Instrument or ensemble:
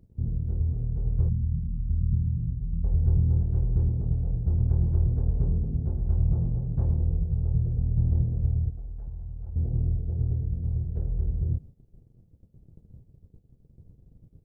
bass drum